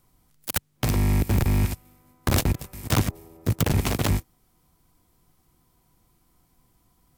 bad contact 1
this is the sound of a fake contact in electrical chain
CLICK, ELECTRICITY, CONTACT